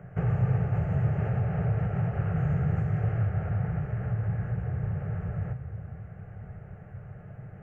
Elevator to subway (metro) station in Vienna, Austria
Inside an elevator at a subway (metro) station in Vienna, Austria. XY recording with Tascam DAT 1998, Vienna, Austria
Subway, Field-Recording, Transport, Metro, Elevator, City, Stereo, Public, Travel